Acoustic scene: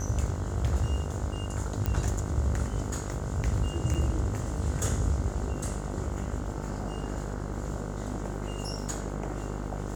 subway station